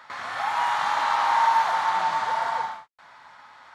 181001 010 crowd cheer
crowd cheer, short, wow
applause, cheering, crowd